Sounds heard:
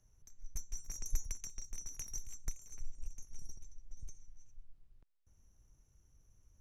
bell